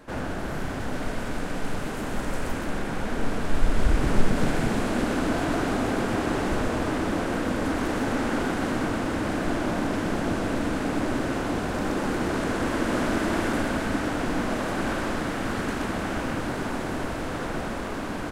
Recorded with Tascam DR-44WL on a windy day in my backyard. Hiding behind a fence using a hat as a wind shield.
Stereo widening using hard pan and 5ms delay (so the first impulse of the sound is a bit weird)